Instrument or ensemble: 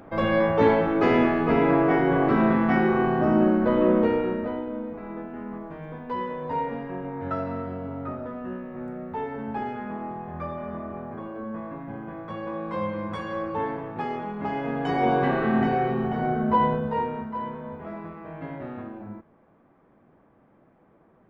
solo piano